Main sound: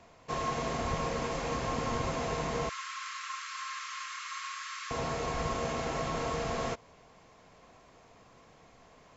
fan